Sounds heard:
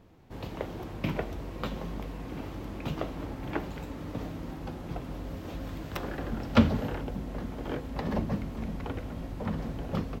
footsteps, wardrobe drawer open close